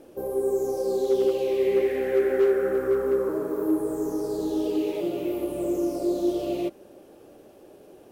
Pad sequence with low distortion